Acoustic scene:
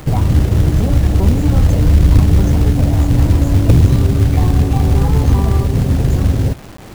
bus